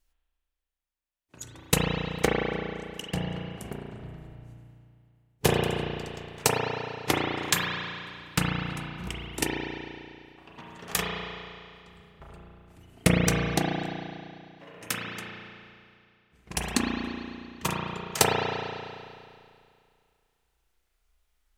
Opening Antique Trunk - More Latches
An attempt to fill a request for the sound of rummaging through a wooden chest (trunk) filled with wooden toys...this features various latch/locks being used for opening/closing.
Gear: Zoom H6, XYH-6 X/Y capsule (120 degree stereo image), Rycote Windjammer, mounted on a tripod, late 1800s wooden trunk.
antique, latches, ADPP, chest, lock, tight, close, mic, objects, treasure, foley, latch, locks, wood, wooden, trunk